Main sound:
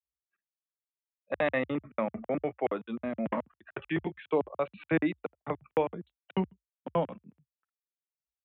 sneeze